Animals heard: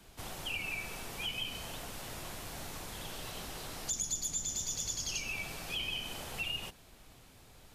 American Robin, Downy Woodpecker, Red-eyed Vireo